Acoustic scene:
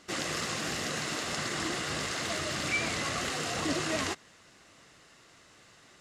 park